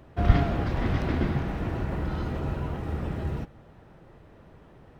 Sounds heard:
cheering, explosion, fireworks, human group actions